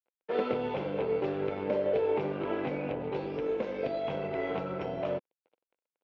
Original Music loop at 126 BPM Key of E minor.